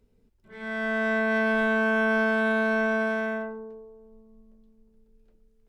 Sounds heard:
bowed string instrument, musical instrument, music